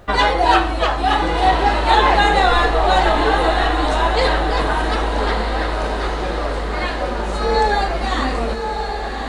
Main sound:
speech